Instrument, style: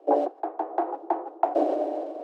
drum kit, afrocuban